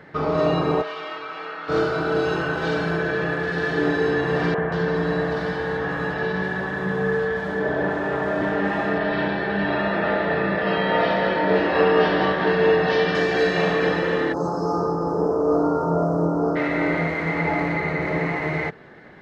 Bells from Hell (One Shot)
Ambience, Bell, slow, Ticking